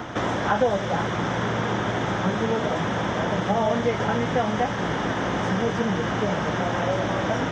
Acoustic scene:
subway